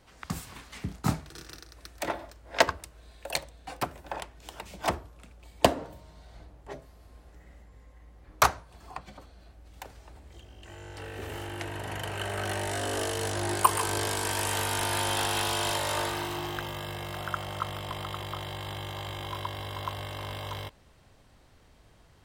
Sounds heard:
coffee machine, footsteps